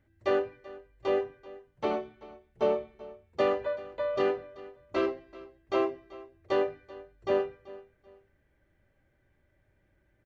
zulu 77 G PIANO 4
Roots rasta reggae